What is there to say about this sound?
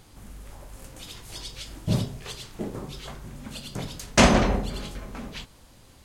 recorded with a olympus LS-11 in a barn on a farm. you can hear a horse nicker and swallows